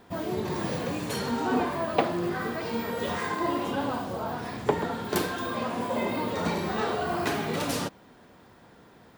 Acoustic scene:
crowded indoor